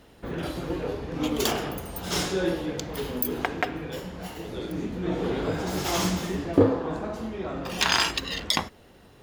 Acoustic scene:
restaurant